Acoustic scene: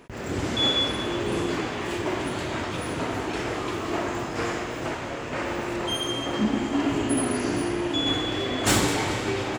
subway station